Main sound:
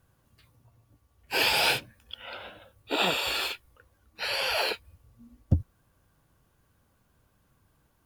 sniff